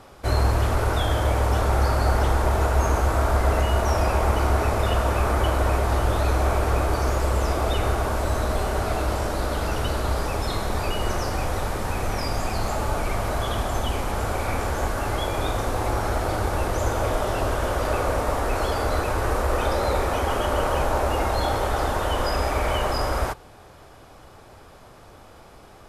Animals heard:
Gray Catbird